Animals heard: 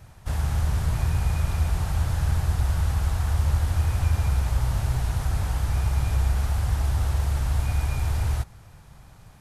Tufted Titmouse